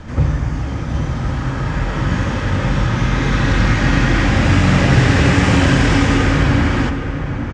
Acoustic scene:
street